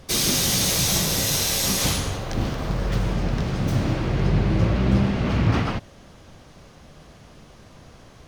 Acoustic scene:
bus